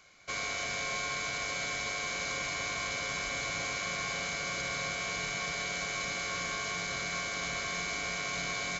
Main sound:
pump